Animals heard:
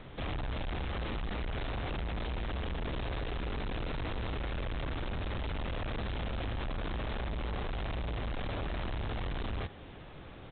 American Goldfinch